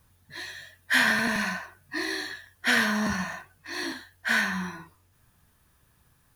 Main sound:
sigh